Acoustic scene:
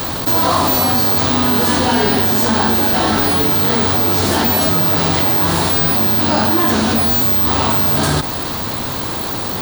cafe